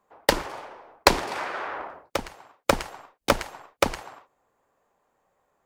Shotgun Slight Mountain Reverb
Recording of a model-T shotgun with layers for impact. Compression applied in post.